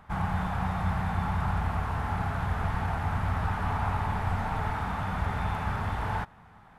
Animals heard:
Blue Jay